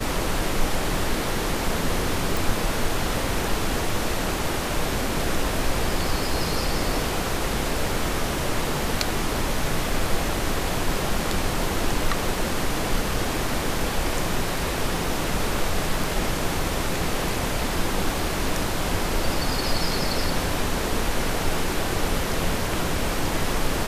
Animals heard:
Yellow-rumped Warbler